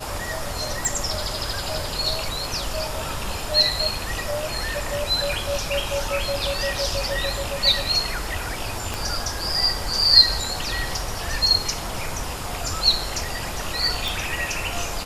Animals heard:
Emerald-spotted Wood-Dove